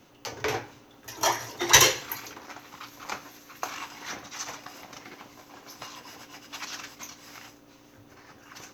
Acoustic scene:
kitchen